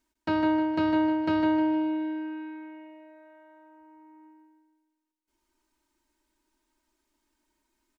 D Sharp Piano